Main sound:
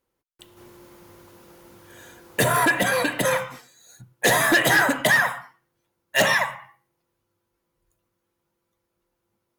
cough